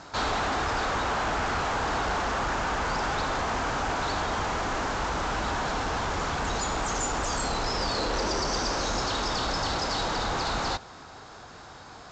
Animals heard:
Black-throated Blue Warbler, Blackburnian Warbler, Ovenbird, Red-eyed Vireo